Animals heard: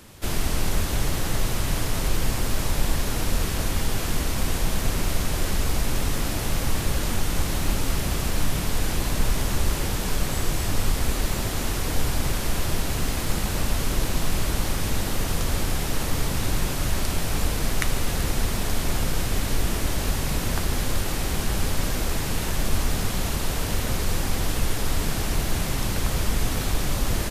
Golden-crowned Kinglet